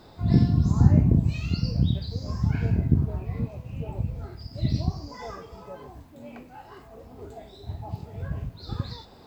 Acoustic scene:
park